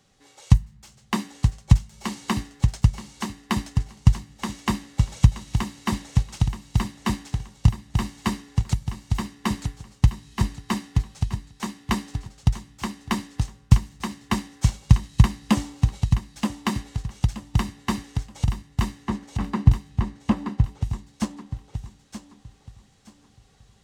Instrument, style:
drum kit, rock